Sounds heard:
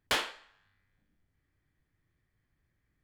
clapping, hands